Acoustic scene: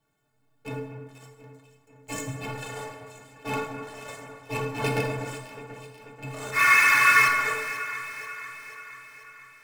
kitchen